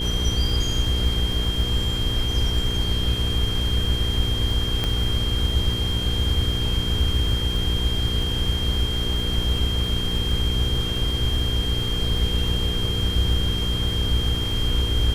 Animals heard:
Black-throated Green Warbler, Brown Creeper